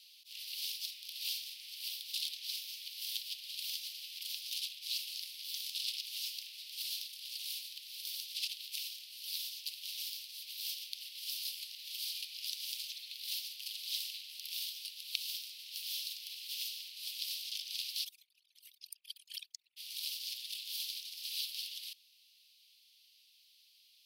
walking through high grass short
walking with a plastic bag through high grass. on the right side is some traffic going.